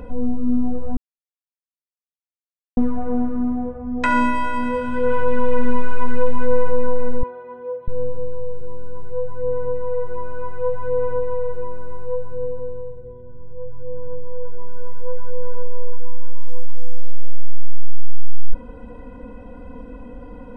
late bells
Hopefully these bells will protect us during the night.
Made with Grain Science app, edited with WavePad.